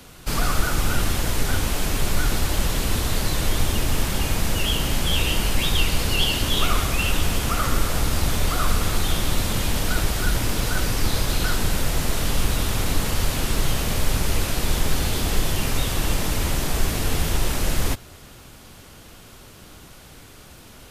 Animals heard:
American Crow, Scarlet Tanager, Veery